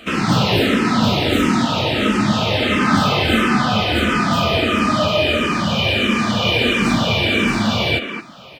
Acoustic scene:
subway station